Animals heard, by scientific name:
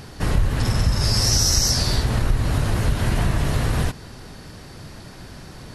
Magicicada cassini